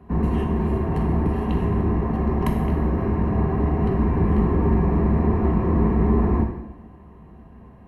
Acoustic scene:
car